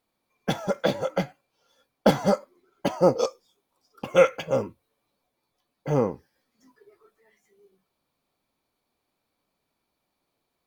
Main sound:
cough